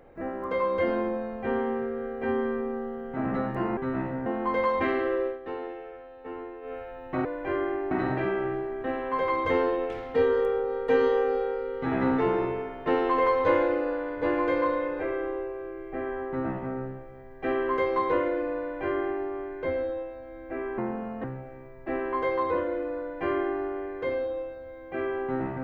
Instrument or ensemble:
solo piano